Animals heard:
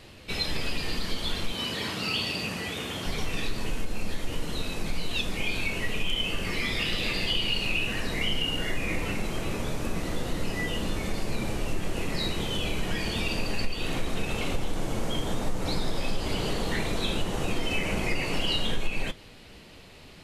Apapane, Hawaii Creeper, Iiwi, Red-billed Leiothrix